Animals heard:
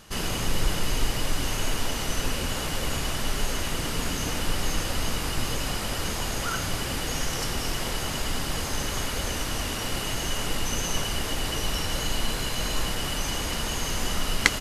Common Pauraque